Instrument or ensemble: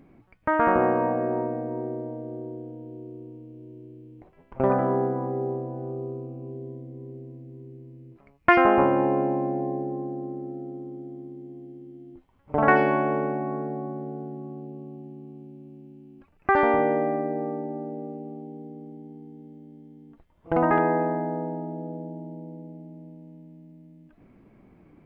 electric guitar